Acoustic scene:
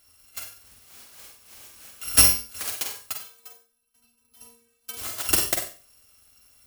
kitchen